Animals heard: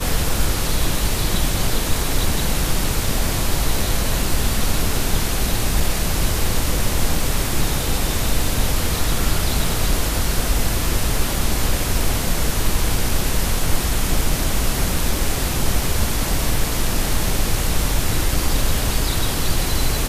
Common Yellowthroat, Red Crossbill, Winter Wren